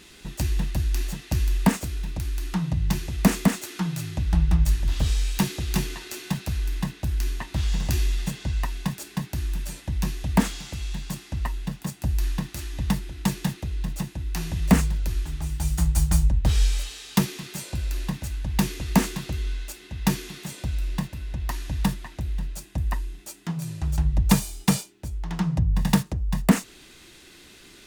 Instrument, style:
drum kit, neworleans